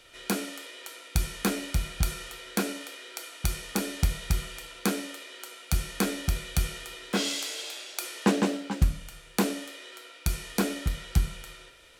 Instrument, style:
drum kit, rock